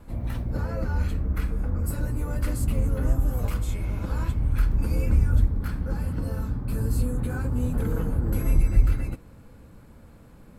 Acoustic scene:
car